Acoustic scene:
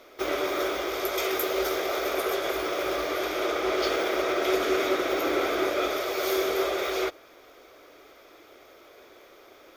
bus